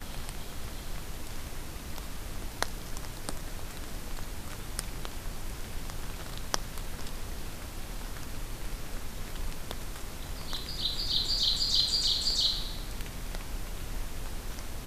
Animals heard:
Ovenbird